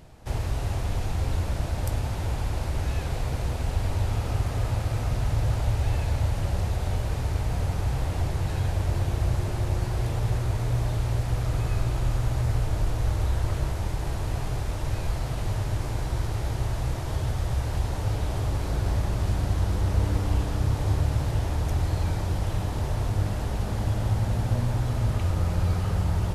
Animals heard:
Gray Catbird